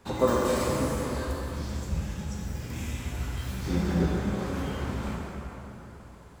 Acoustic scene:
restaurant